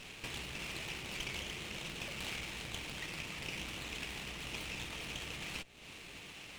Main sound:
pump